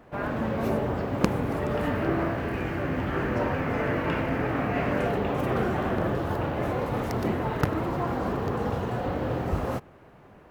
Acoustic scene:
crowded indoor